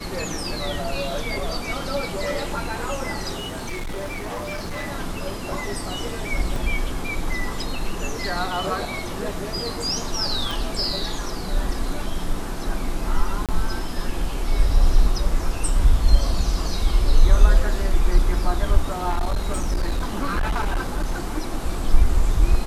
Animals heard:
Rufous-collared Sparrow, Yellow-backed Oriole